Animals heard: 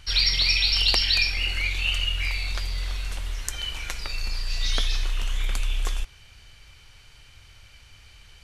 Hawaii Amakihi, Red-billed Leiothrix